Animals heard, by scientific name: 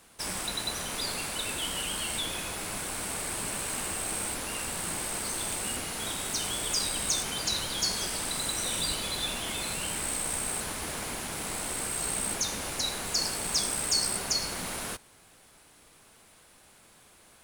Pteronemobius heydenii